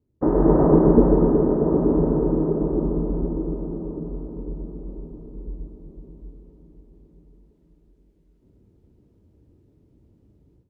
ogun-widewhizz
sound percussion made with virtual synthesiser